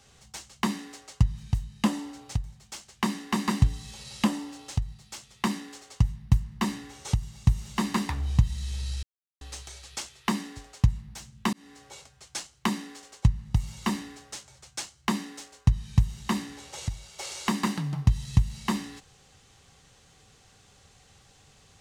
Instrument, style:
drum kit, rock